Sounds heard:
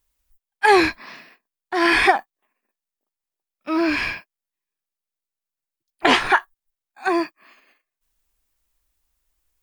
human voice